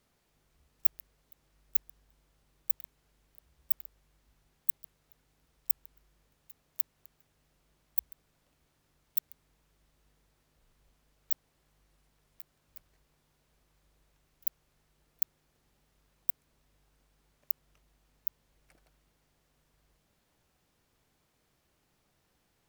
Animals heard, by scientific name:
Leptophyes laticauda